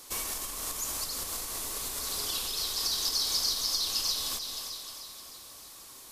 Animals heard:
Hermit Thrush, Ovenbird, Red-eyed Vireo